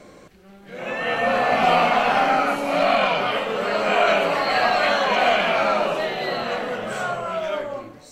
Grumbling Audience
Recorded with Sony HXR-MC50U Camcorder with an audience of about 40.